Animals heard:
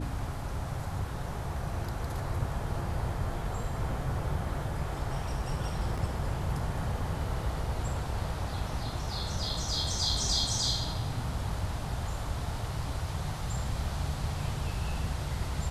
Black-capped Chickadee, Hairy Woodpecker, Ovenbird